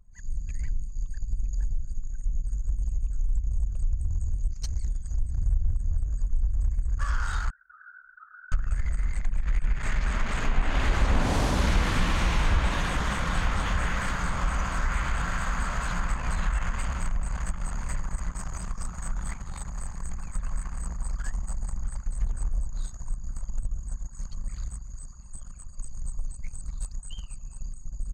Ben Shewmaker - Old Military Road Morning
Morning on Old Military Road